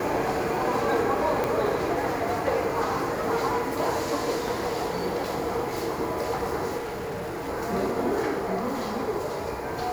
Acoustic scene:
subway station